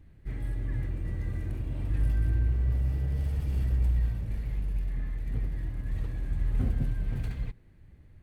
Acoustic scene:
bus